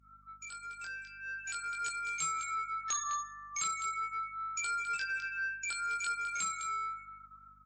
A folk song named ‘A birch stood in a field’ (‘Во поле берёза стояла’).
Sound by my Casio synth.